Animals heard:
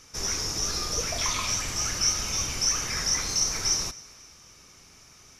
Horned Screamer, Russet-backed Oropendola, Undulated Tinamou